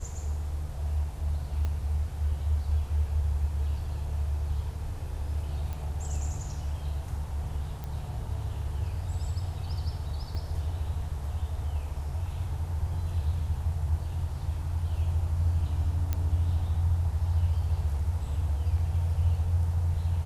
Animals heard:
Black-capped Chickadee, Common Yellowthroat